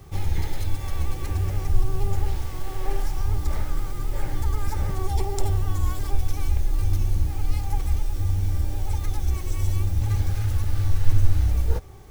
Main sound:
mosquito